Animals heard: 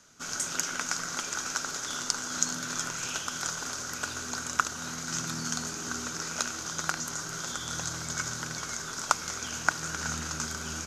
Apapane, Omao